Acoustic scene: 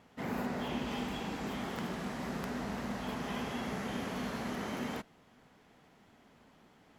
subway station